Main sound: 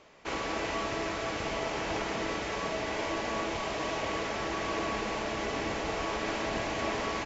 fan